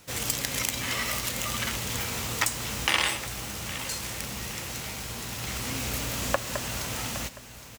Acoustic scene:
restaurant